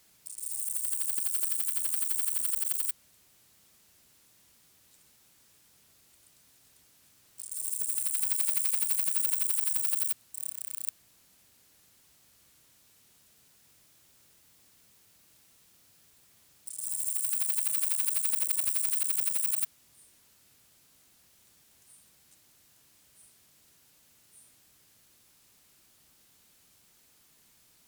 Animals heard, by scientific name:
Parnassiana gionica